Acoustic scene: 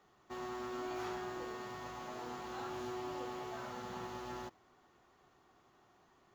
cafe